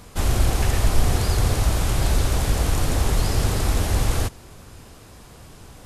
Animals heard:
Eastern Phoebe